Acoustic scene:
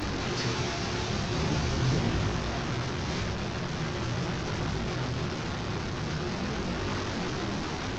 subway